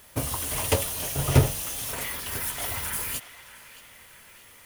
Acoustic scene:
kitchen